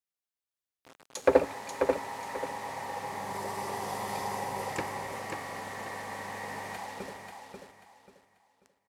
That's the sound of the ham slicer machine in a butcher shop. Recorded with a Zoom H2.